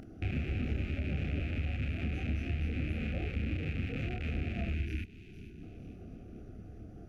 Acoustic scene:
bus